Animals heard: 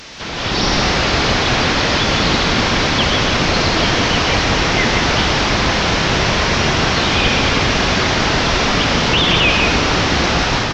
Common Bulbul